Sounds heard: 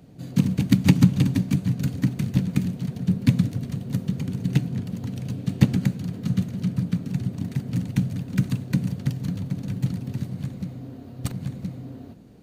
keyboard typing